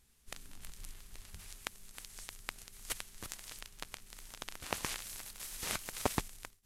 Vinyl - 45RPM - Start 2
Stylus placed on 45RPM record.